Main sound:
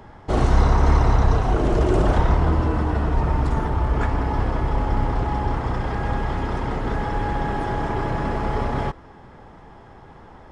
truck